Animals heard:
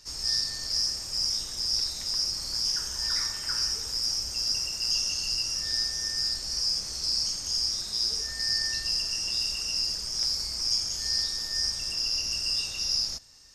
Amazonian Motmot, Little Tinamou, Thrush-like Wren